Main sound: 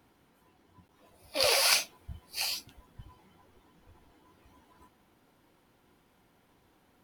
sniff